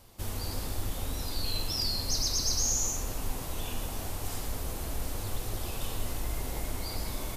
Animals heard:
Black-throated Blue Warbler, Eastern Wood pewee, Pileated Woodpecker, Red-eyed Vireo